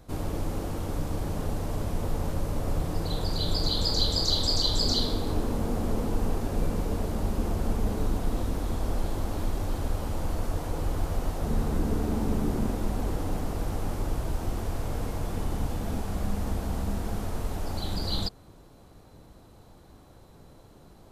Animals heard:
Hermit Thrush, Ovenbird